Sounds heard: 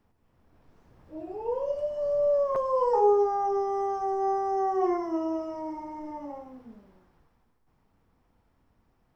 dog, domestic animals and pets, animal